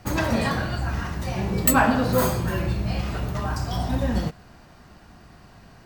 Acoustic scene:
restaurant